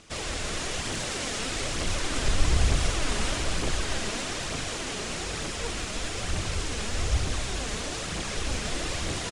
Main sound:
wind